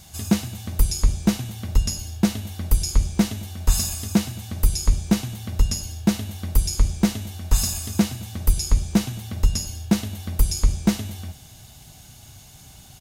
TIG New Wave 125 Tijo Loop
From a song in an upcoming release for Noise Collector's net label. I put them together in FL. Hope these are helpful, especialy the drum solo and breaks!
new-wave, acoustic, break, realistic, 125bpm, drums, beat, drumloop, loop, track